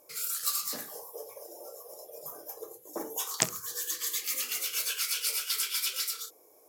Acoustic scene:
restroom